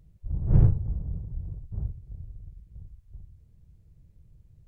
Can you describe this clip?
Quite realistic thunder sounds. I've recorded this by blowing into the microphone.